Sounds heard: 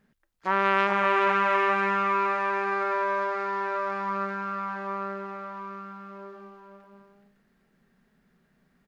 trumpet, brass instrument, musical instrument, music